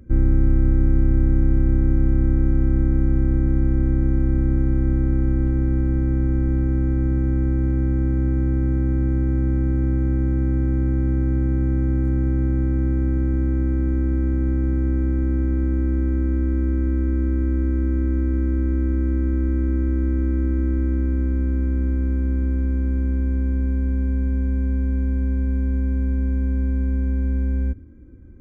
Synth Drone 1
Drone made of mixed up synths created using Reaper DAW for an underscore in a theatrical sound design
electronic, crescendo